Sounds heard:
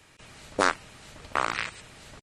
fart